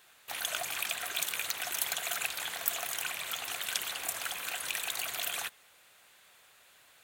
Murmuring, babbling, burbling and brawling brooks in the Black Forest, Germany.OKM binaurals with preamp into Marantz PMD 671.
brook, creek, flowing, forest, water